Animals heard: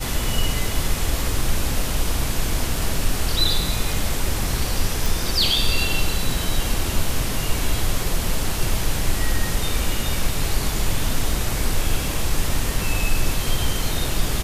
Black-throated Green Warbler, Blue-headed Vireo, Eastern Wood pewee, Hermit Thrush